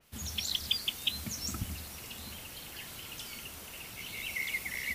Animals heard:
African Thrush